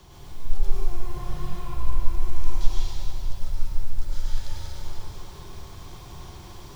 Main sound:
mosquito